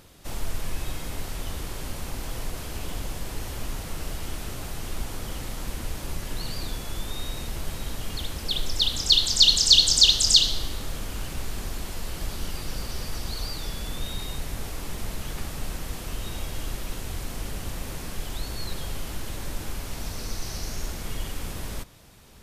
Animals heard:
Black-throated Blue Warbler, Eastern Wood pewee, Ovenbird, Red-eyed Vireo, Yellow-rumped Warbler